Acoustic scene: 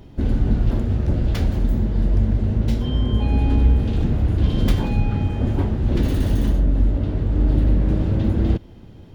bus